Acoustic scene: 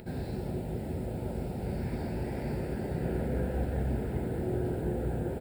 street